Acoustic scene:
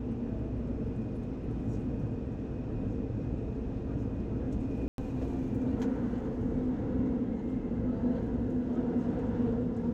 subway